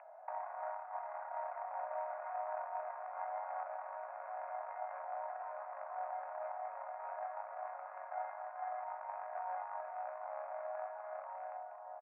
hg s-piano penta down 1 smooth pad
pad, drone, evolving, warm, smooth, ambient, pentatonic